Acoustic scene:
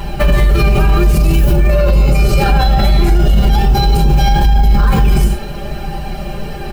car